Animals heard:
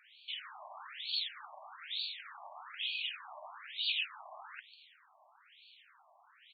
Ovenbird, Red-eyed Vireo